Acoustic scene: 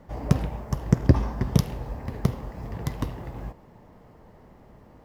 park